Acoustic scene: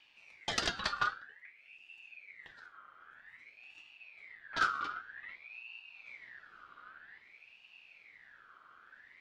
kitchen